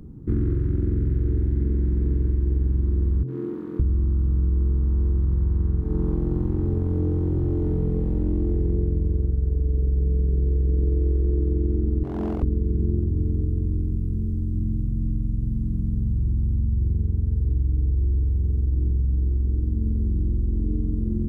One note created with the "Dronos" VST
Effect: Reverb
ambient, atmospheric, bass, cavern, cavernous, deep, effect, fx, loop, odds, sound, soundscape, sub, subwoofer